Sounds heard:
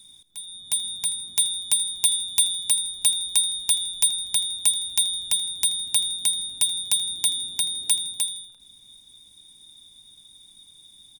bicycle bell, bell, alarm, bicycle, vehicle